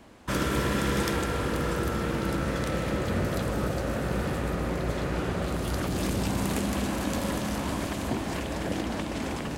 Boat Ramp - Walk to car
Nothing special. This is just the walk as shown by the green path in the comments link (the start-point is at the water, upper left). Listen and you can hear as we pass the building at the second point in the path and then into the car-park where people are loading/unloading dogs, it's a popular place to take the dog for a run. The geotag shows the end-point.
boat, boat-ramp, car, diesel, dog, field, field-recording, foot-steps, recording, sea, stereo, walking, water